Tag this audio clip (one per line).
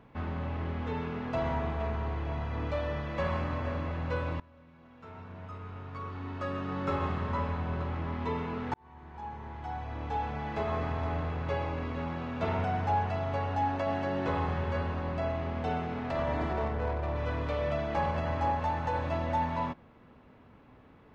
remix
sad